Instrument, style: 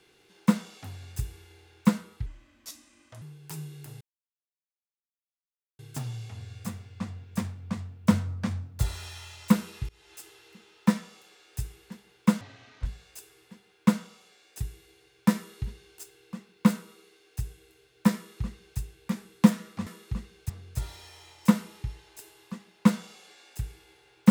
drum kit, rock